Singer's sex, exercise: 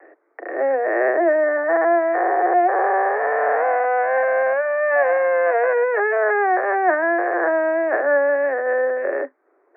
female, scales